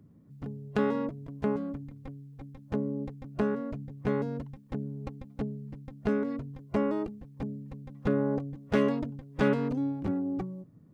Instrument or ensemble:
acoustic guitar